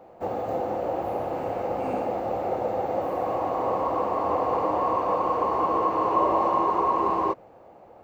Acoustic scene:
subway station